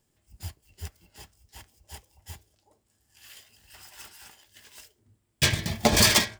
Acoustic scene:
kitchen